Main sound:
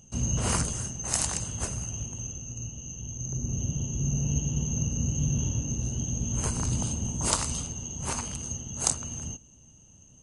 lawn mower